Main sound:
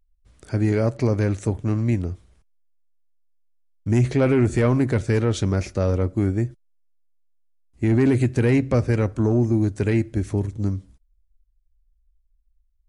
speech